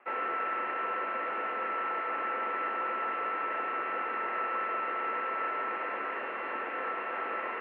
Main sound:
pump